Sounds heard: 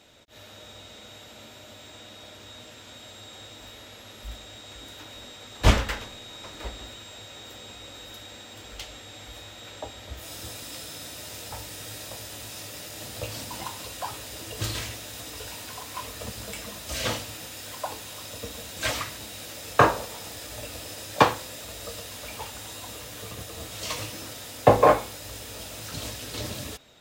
cutlery dishes, footsteps, running water, vacuum cleaner, window open close